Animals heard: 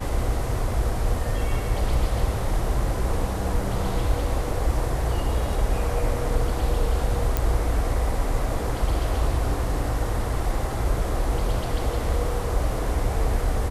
Wood Thrush